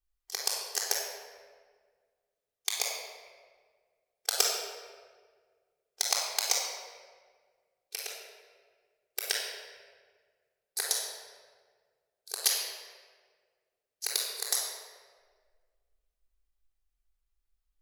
Clicking of a ball pen